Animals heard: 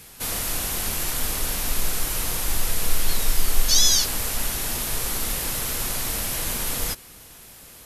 Hawaii Amakihi